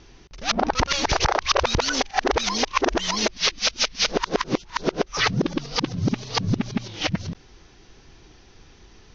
A recording of a vinyl record pulled backwards after playing a hip hop beat.
beat, turntable, kick, dj, hip, hop